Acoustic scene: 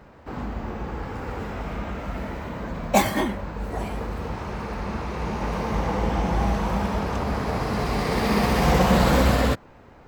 street